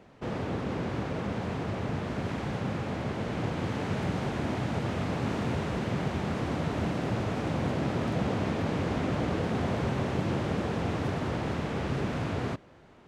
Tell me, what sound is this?
wind strong winter through big maple trees with no leaves in suburbs BIG Montreal, Canada
wind, big, through, trees, strong, maple, winter